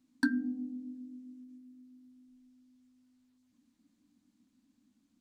pinger 3 coconut piano
bing, blue, blush, boom, dare, death, move, now, piano, tong